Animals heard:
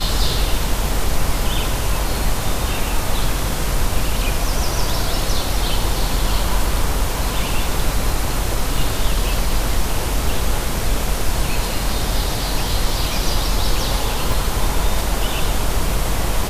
Black-capped Chickadee, Chestnut-sided Warbler, Ovenbird, Red-eyed Vireo